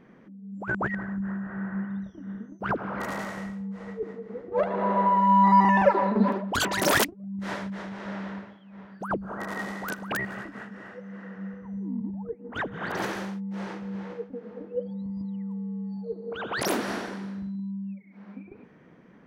starObject Resosclamp
Careless asteroid whispers in the dark (of space).
abstract, atonal, effect, experimental, fx, resonant, sci-fi, sfx, sound-design, sound-effect, space, synth